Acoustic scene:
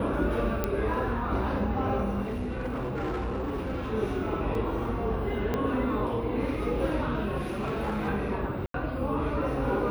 crowded indoor